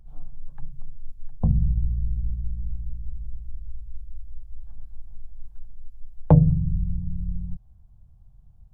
FX SaSc Low Heavy Metal Impacts 01 Hits Metallic Fence Geofon
Low Heavy Metal Impacts 01 Hits Metallic Fence Geofon